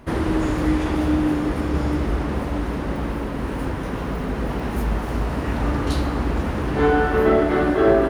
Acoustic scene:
subway station